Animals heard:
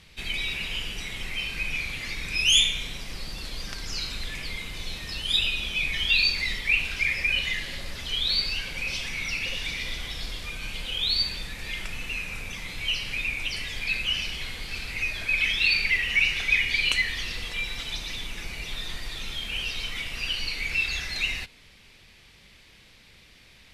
Apapane, Iiwi, Red-billed Leiothrix, Warbling White-eye